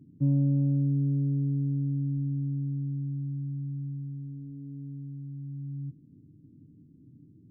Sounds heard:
bass guitar, guitar, plucked string instrument, musical instrument, music